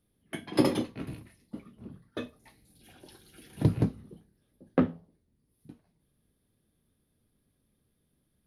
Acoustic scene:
kitchen